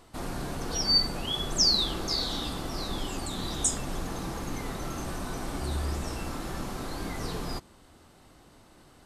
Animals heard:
Rufous-collared Sparrow